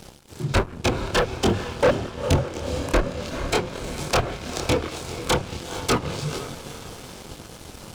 Walking on small gravel stones
foley, Gravel, slow, small